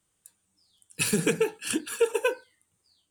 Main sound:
laughter